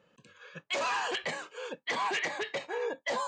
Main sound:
cough